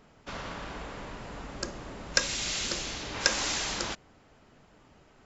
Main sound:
valve